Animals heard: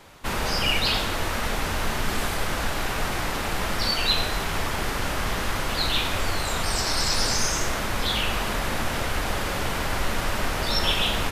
Black-throated Blue Warbler, Blackburnian Warbler, Red-eyed Vireo